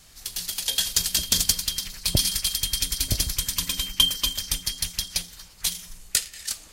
Brush on metal ringing object
brush, taps, random, thumps, objects, hits, variable, scrapes